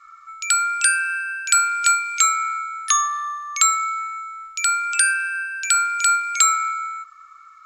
A folk song named ‘A birch stood in a field’ (‘Во поле берёза стояла’).
Sound by my Casio synth.